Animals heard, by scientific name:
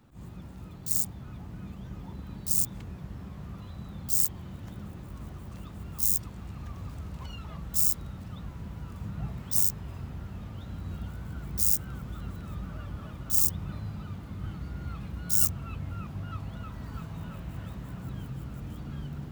Chorthippus brunneus